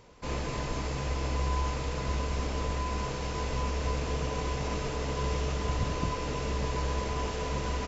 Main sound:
fan